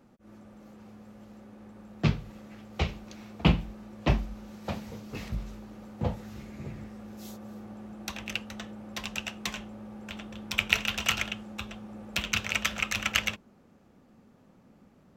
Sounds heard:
footsteps, keyboard typing